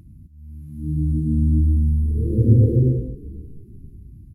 Sonified stock prices of Microsoft competing with Google. Algorithmic composition / sound design sketch. Ominous. Microsoft is the low frequency and Google the higher.